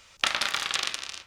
A dice roll from a series of dice rolls of several plastic RPG dice on a hard wooden table. This one features a little bit longer release time. Recorded with a Sony PCM M-10. I used it for a mobile app.
recording, effect, roll, dice